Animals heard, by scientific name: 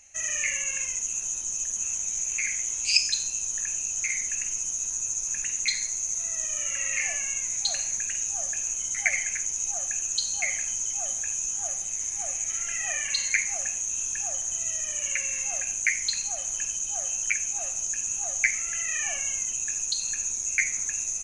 Dendropsophus minutus, Dendropsophus nanus, Leptodactylus podicipinus, Physalaemus albonotatus, Physalaemus cuvieri, Pithecopus azureus